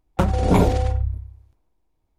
powerup shield
games, sounds, video, game